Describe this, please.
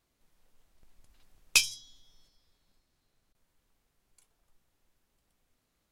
Swords Clash 2
Swords clashing (Use for what ever you would like).
Swing, Knight, Medieval, Clash, Ting, Weapon